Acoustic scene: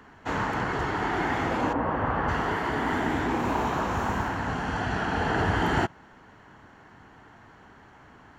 street